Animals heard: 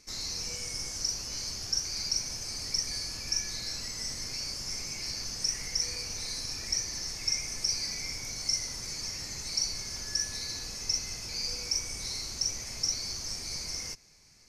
Gray Antwren, Hauxwell's Thrush